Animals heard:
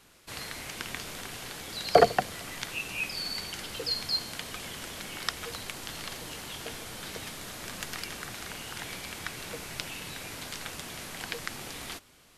Apapane, Hawaii Akepa